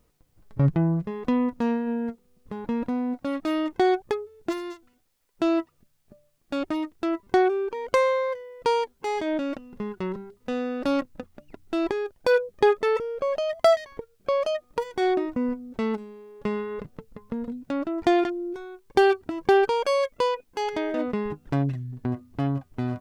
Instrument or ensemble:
acoustic guitar